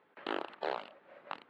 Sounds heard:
fart